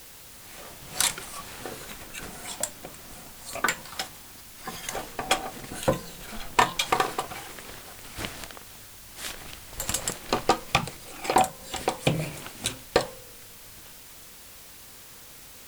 Joxa med galgar
The sound of me pulling on some coathangers.